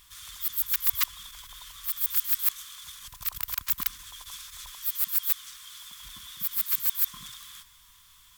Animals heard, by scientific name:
Platycleis albopunctata